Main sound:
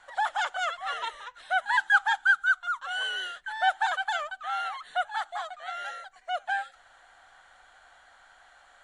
laughter